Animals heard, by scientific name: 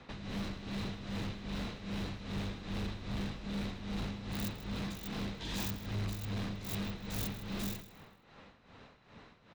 Rhacocleis baccettii